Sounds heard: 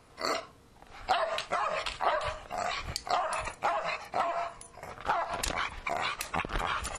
dog, domestic animals and pets, animal